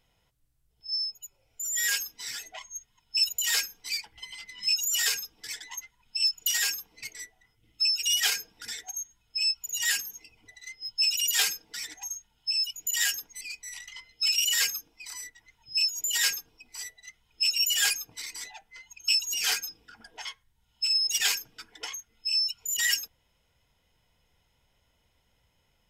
Meat Grinder09M
I recorded these sounds made with a toy meat grinder to simulate a windmill sound in an experimental film I worked on called Thin Ice.Here is some medium speed squeaking.
squeaking, metal, recorded, 416, using, mono, toy, dat